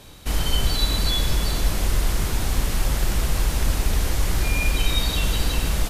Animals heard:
Hermit Thrush